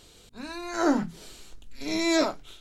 second sound of an effort
effort, try, work